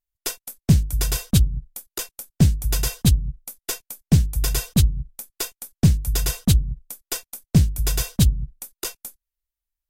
alger-drums
full drums of Alger (Instrumental)
alger, b23, bnc, drums, salpov